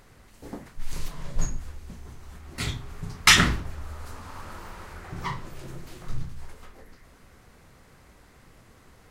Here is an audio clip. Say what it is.
cm south london binaural 2005
Binaural recordings made in South London, Autumn 2005. Home-made stealth binaural mic/headphones, Sony MZ-R37 Mini-Disc recorder.
london, field-recording, binaural